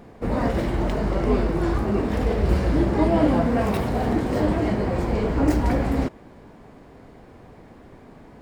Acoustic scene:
subway station